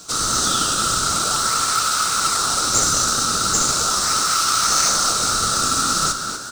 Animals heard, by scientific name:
Magicicada septendecula